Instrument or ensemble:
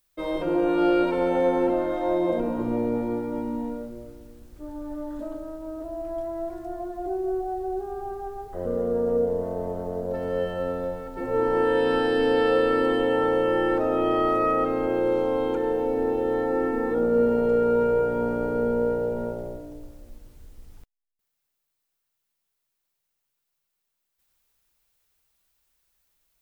wind octet